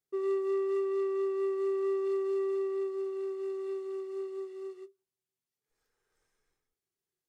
long tone vibrato pan pipe G1
g1, pan